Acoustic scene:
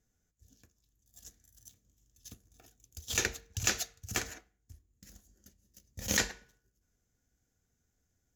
kitchen